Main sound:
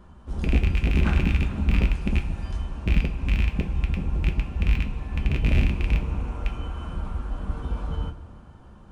bell